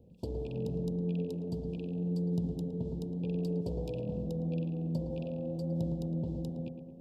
improvised piece on Electribe SX1